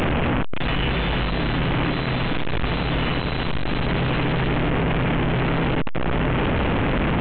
Delicate musical metal wind chimes.